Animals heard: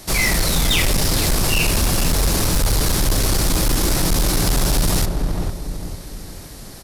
Streaked Saltator